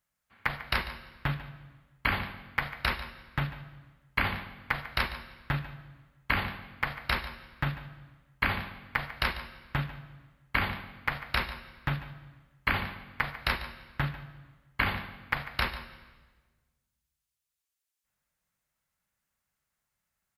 self made drum loop 1
drum-loop, drums, beat, loop, rhythm